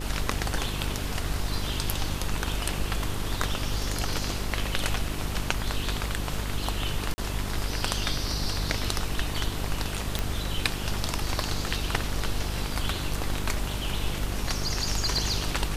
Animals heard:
Chestnut-sided Warbler, Red-eyed Vireo